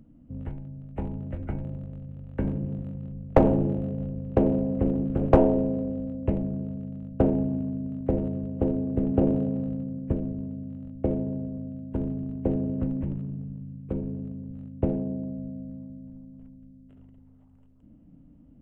Soft metal gong
Softly tapping a piece of sheet metal held in a clamp. I managed to capture quite a lot of resonance from the metal.
metal, field-recording, piezo-mic, gong